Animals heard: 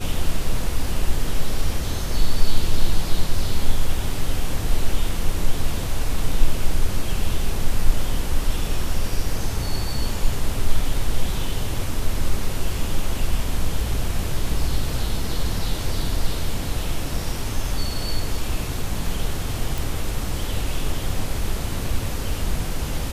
Black-throated Green Warbler, Ovenbird